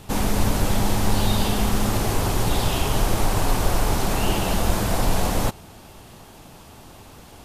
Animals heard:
Red-eyed Vireo